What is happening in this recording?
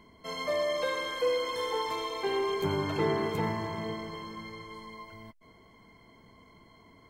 Piano,the original song is called fleur de feu.
original, fleur, called, piano, song, de